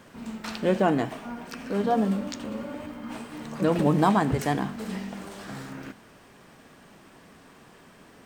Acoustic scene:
crowded indoor